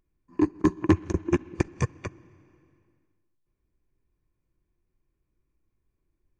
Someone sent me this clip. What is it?
A deep and menacing evil male laugh.